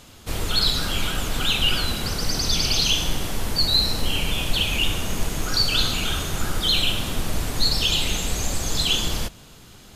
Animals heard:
American Crow, Black-and-white Warbler, Black-throated Blue Warbler, Red-eyed Vireo